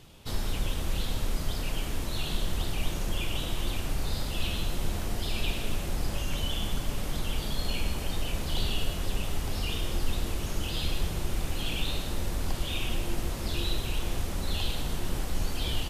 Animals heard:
Red-eyed Vireo